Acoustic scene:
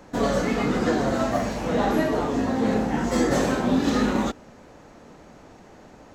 crowded indoor